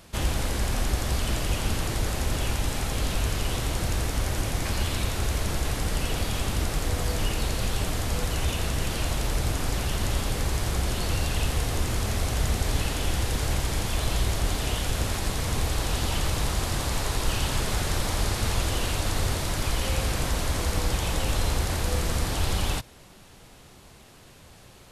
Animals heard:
Red-eyed Vireo